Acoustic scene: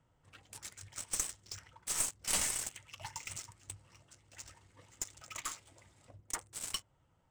kitchen